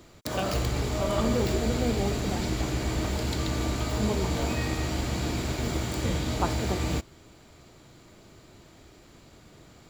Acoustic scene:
cafe